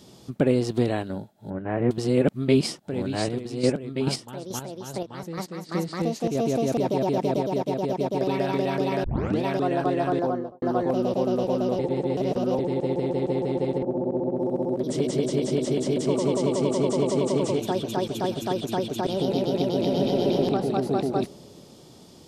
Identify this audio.
05-rapping.choral
experimental, male, mix, random, rapping, rhythm, spanish, syllable, voice